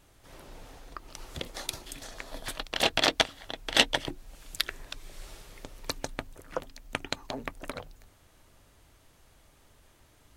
drinking woman
A lady opens the plastic bottle with water, drinks, sips, breathes. Recorded in the speaker booth with Neumann U87ai, during voiceover rec. session.